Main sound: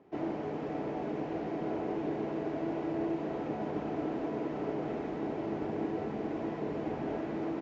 fan